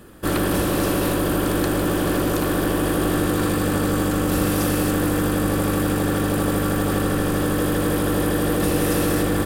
Sound of a vending coffee machine from the start to the end. Includes grinding of fresh coffee beans, the drop of the plastic cup, the fill and the beep at the end.
Recorded with a Zoom H4n indoor in a small lounge in January 2014. No further sound editing.